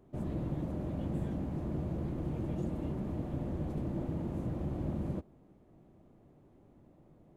Ambience INT airplane flying german chatter 2
Ambience, INT, airplane, chatter, flying, german